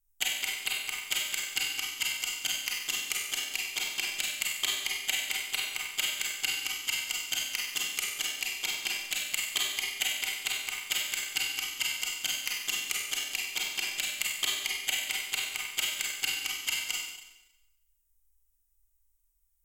A 30-second ticking timer with an alarm at the end. Good for game shows or trivia games.
tick, countdown, ticking, alarm, count, clock